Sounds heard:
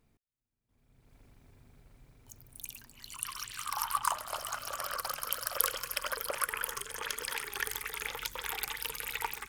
liquid